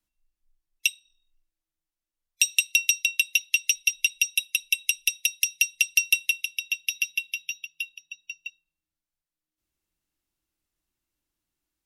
Glass and metal
Metal hit a glass cup
glass, Mus152, cup, sound